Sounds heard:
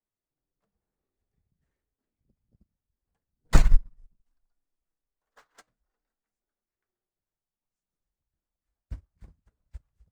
door open close, footsteps